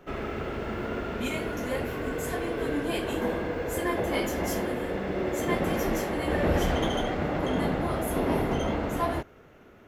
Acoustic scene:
subway